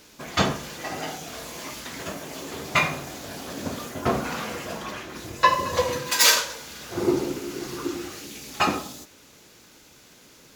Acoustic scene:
kitchen